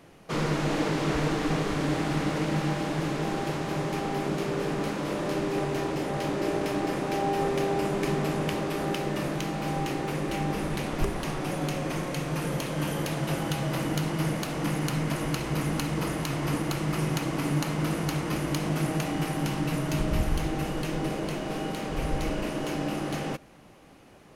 Mop Recycler
Sounds of a clicking mop water recycler and air compressor in the background.
Clicking, Hum, Compressor, Mechanical, Machinery